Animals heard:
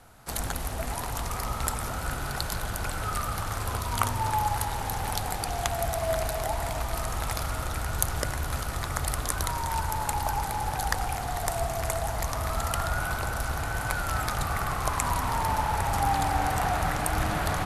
Black-capped Chickadee